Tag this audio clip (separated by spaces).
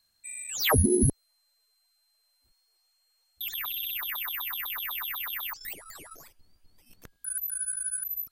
glitch bending toy phone turkish circuit